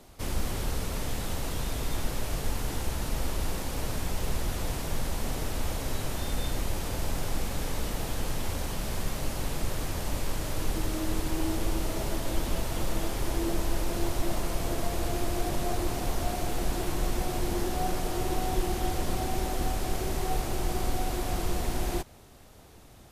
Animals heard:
Black-capped Chickadee